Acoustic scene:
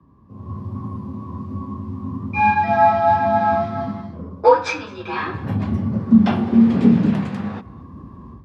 elevator